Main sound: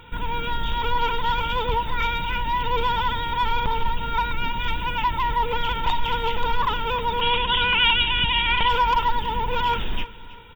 mosquito